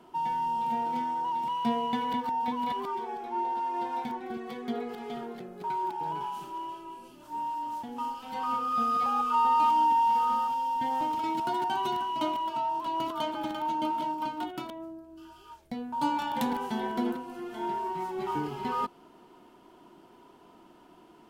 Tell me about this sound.
oud and ney sound
ney, trke, loop, arab, sound, song, oud, sample, oriental